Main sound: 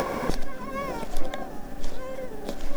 mosquito